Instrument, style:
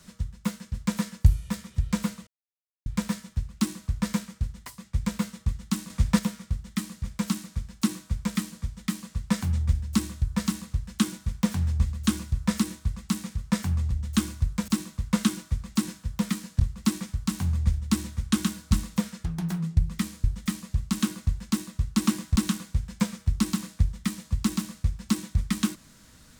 drum kit, country